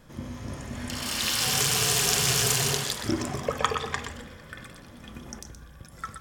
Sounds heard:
sink (filling or washing), domestic sounds and home sounds